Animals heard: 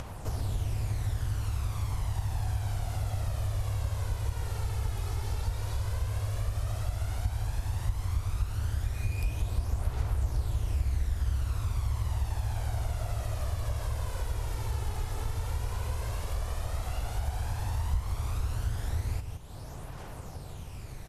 Blue Jay